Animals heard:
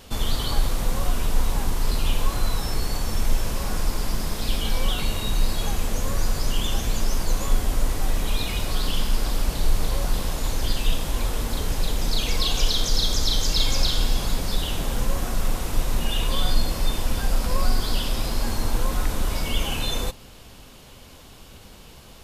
Black-and-white Warbler, Canada Geese, Eastern Wood pewee, Hermit Thrush, Ovenbird, Pine Warbler, Red-eyed Vireo